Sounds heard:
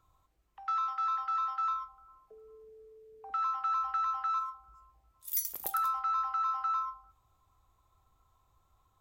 keychain, phone ringing